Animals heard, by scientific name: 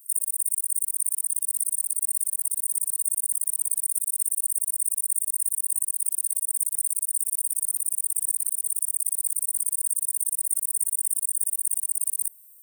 Tettigonia viridissima